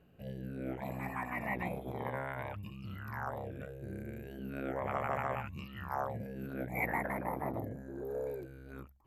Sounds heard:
musical instrument, music